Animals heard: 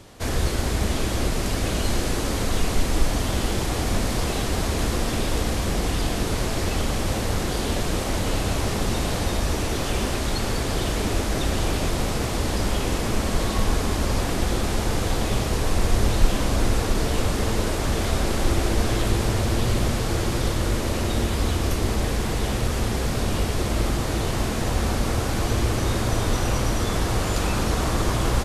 Red-eyed Vireo, Song Sparrow